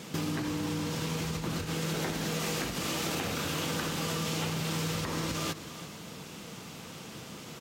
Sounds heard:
footsteps, microwave, running water